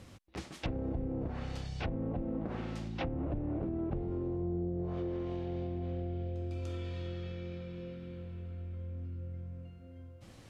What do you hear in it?
Today I have a short cheerful intro for your (commercial) project.
Exception: Political or sexual content